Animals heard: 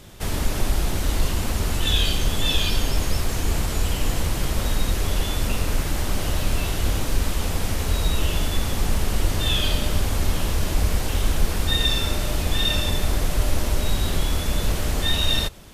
Black-and-white Warbler, Black-capped Chickadee, Blue Jay, Blue-headed Vireo